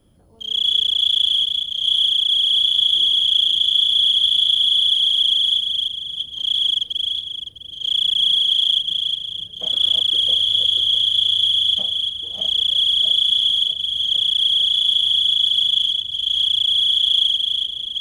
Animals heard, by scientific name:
Teleogryllus mitratus